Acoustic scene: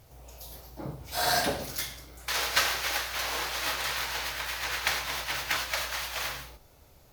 restroom